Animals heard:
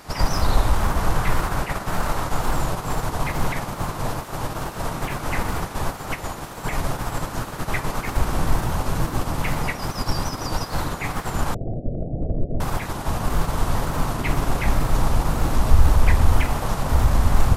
Golden-crowned Kinglet, Hermit Thrush, Yellow-rumped Warbler